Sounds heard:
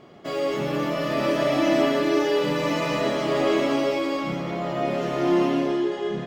musical instrument, music